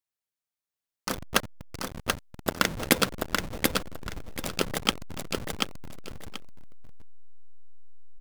Japan Elevator Buttons
Just pressing some buttons of a Japanese elevator.